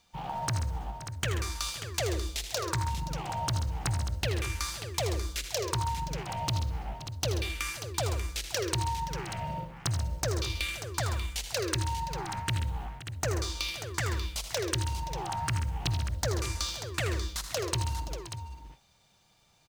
80 bpm Stoned 23rd Century Attack loop 6
ATTACK LOOPZ 01 is a loop pack created using Waldorf Attack drum VSTi and applying various Guitar Rig 4 (from Native Instruments) effects on the loops. I used the 23rd Century kit to create the loops and created 8 differently sequenced loops at 80 BPM of 8 measures 4/4 long. These loops can be used at 80 BPM, 120 BPM or 160 BPM and even 40 BPM. Other measures can also be tried out. The various effects go from reverb over delay and deformations ranging from phasing till heavy distortions.
drumloop, 4, 80bpm